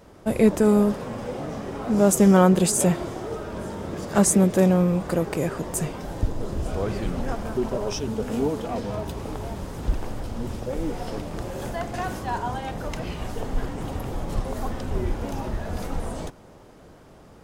Street with people walking around, Prague center
Tascam DR-70D, Sennheiser K6 ME 66 mike, mono